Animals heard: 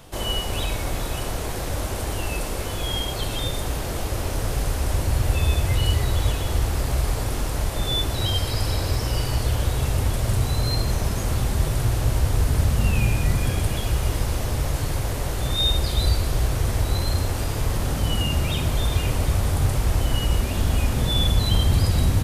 Hermit Thrush, Orange-crowned Warbler